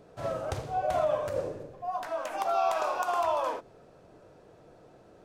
applause cheer int medium high school guys wrestling active good encourage friends gym1 echo